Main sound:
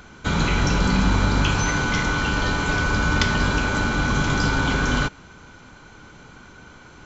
pump